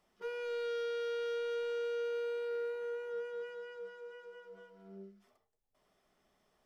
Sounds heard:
wind instrument and woodwind instrument, musical instrument, music